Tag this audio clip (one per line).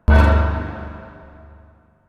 bell
hit
xjhall